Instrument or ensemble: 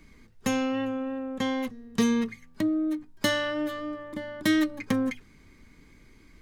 acoustic guitar